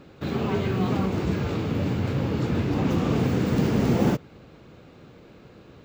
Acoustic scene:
subway station